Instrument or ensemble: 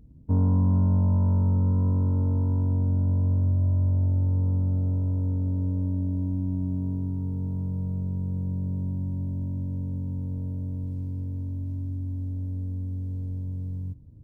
grand piano